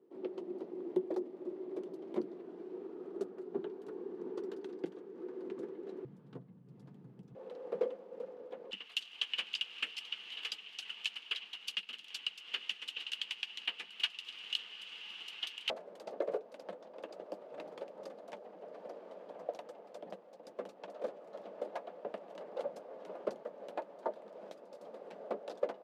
hail on car
hail falling on the car
car, hail, rain, storm, thunder, thunder-storm, weather, wind